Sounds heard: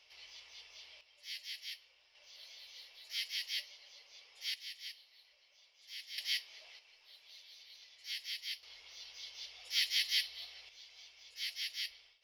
insect, wild animals, animal